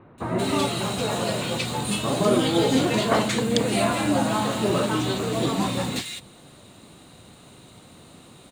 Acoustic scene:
crowded indoor